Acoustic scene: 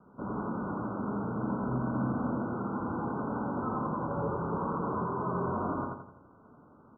street